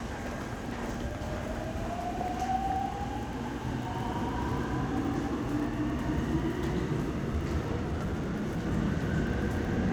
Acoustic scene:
subway station